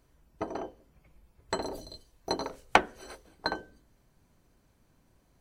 Ceramic and Glassware Set Down
A ceramic plate, and glass cup set down, on a table
set-down, dinner, eating, dish, cup, dishes, plate, porcelain, kitchen, clank, plates, cups, ceramic